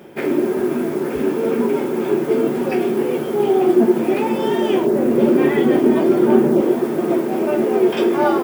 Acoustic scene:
park